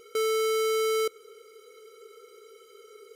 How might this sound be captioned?
special fx audio